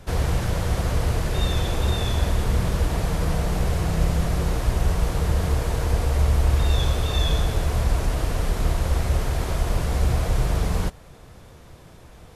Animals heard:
Blue Jay